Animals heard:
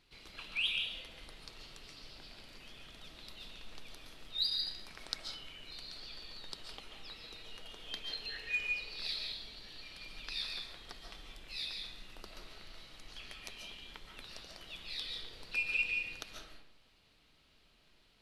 Apapane, Hawaii Amakihi, Iiwi